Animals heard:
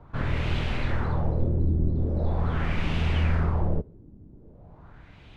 Blue-headed Vireo, Ovenbird